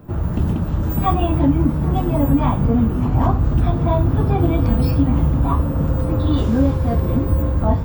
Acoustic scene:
bus